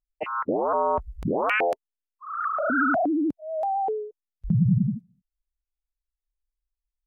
Droid Communications
Synthesised robot sounds using Andy Farnells (Designing Sound) Pure data patch for robotic sounds
Beeps, Communicate, Computer, Droid, Glitch, Machine, Robot, Speak, Speech